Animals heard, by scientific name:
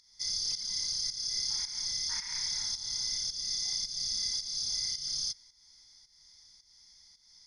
Boana albopunctata